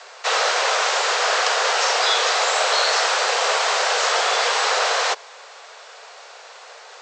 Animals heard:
Orange-billed Nightingale-Thrush